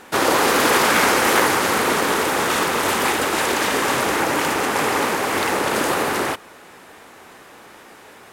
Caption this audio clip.
waves lake or ocean medium gentle splashing along low wall path to Ganpati shrine on water +distant ocean hiss2 movement like Scotland lake India
waves, lake, India, splashing, ocean, medium, water, or, gentle